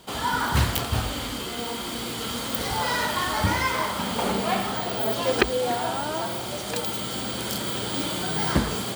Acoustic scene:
cafe